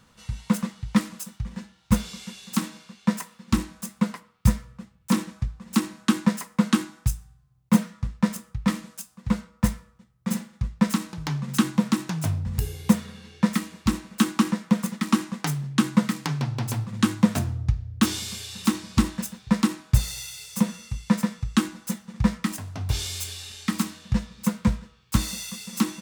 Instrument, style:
drum kit, neworleans